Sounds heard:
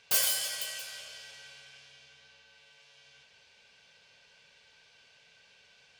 hi-hat, cymbal, percussion, musical instrument, music